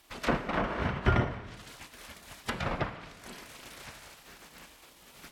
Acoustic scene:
kitchen